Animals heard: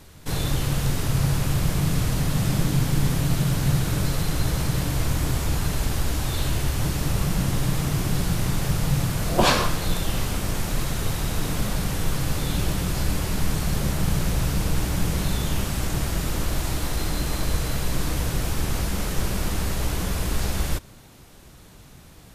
Blackburnian Warbler, Blue-headed Vireo, Yellow-rumped Warbler